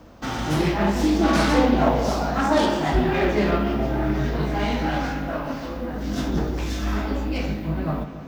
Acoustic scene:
crowded indoor